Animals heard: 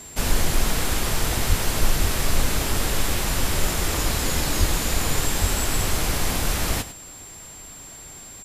Golden-crowned Kinglet, Yellow-rumped Warbler